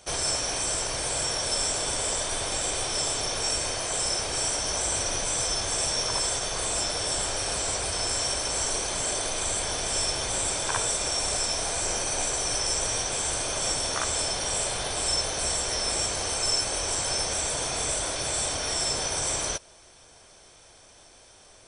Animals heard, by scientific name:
Phyllomedusa distincta